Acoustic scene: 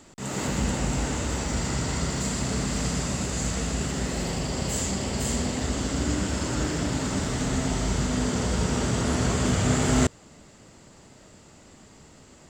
street